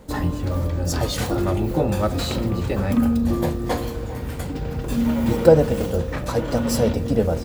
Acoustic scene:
restaurant